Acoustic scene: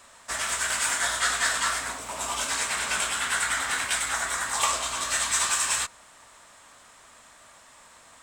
restroom